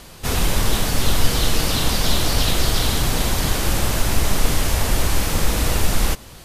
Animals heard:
Ovenbird